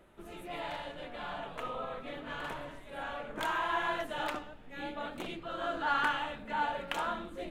Rise Up: Sea-Tac Airport Travel Ban/Immigration Protest
"We've got to rise up, keep our people alive, gotta come together..."
Field/protest recording
Sea-Tac Airport (Seattle, WA, USA)
Immigration/Travel Ban Protest
1/28/2017?
This first recording comes from a bit later in the evening, people had been demonstrating in various ways for hours.
If anyone has pointers for the origins of this song/chant, I would love to learn more.
I will note that after this song, there was some discussion about appropriation of chants/protest music. I don't think it was about this song presented in the bulk of this recording, but one that was briefly sung after. I kept in a snippet at the end where someone can be heard suggesting a different song for this reason.
Source:
DPA 4060 mics (used as binaural) -> Sound Devices 702
song, chant